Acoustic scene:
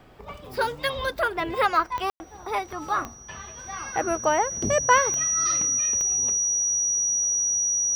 park